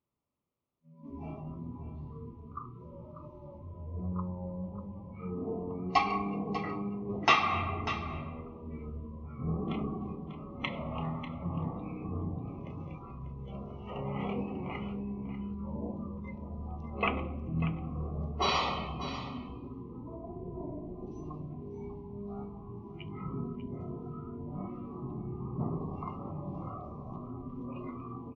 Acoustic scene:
restaurant